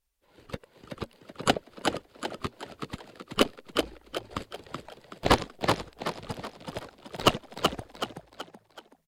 Shaking Microphone
I put my awful dynamic microphone in a crisp packet and started shaking the microphone to a beat.
microphone, shaking, awful, rattling, shake, bag, dynamic, motion, shaked, mic